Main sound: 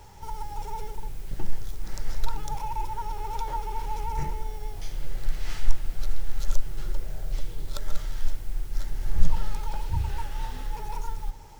mosquito